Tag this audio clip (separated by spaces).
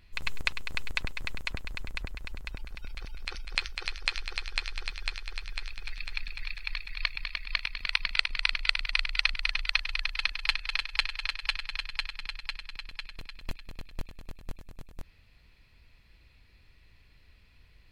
click echo reverb